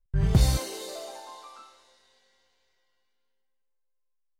Game win
I made this in fl studio, its a sound for level completion